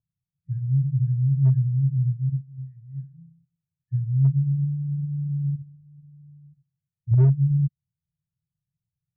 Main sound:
cough